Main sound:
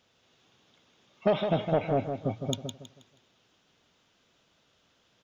laughter